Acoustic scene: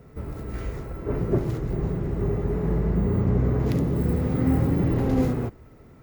bus